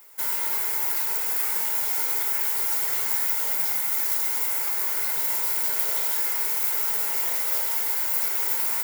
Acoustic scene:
restroom